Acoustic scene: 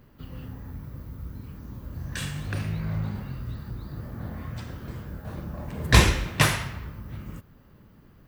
residential area